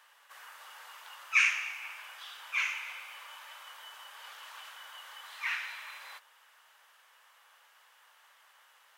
a jackdaw singing in the city. Traffic rumble removed.
city, jackdaw, field-recording, birds